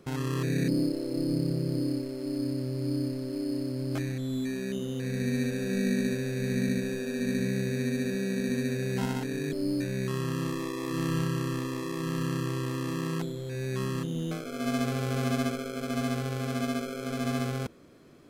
A very digital sounding sequence using vocal filters from a Nord Modular synth.